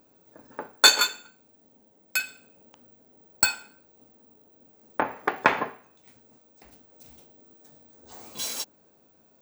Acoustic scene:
kitchen